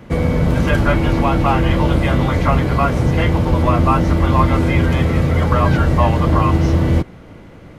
Commercial Aircraft In-Flight Instructions 2
Commercial aircraft flying from Tulsa to Phoenix. Having just reached 10,000 ft, the flight attendant announces in-flight instructions.
cabin, aircraft, flight